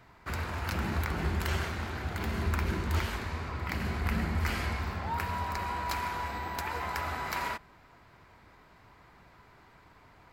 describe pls
Chants, cheers, and boos at a baseball game
Fans chanting, cheering, and booing at a Houston Astros playoff game
Baseball, boos, cheering, Houston-Astros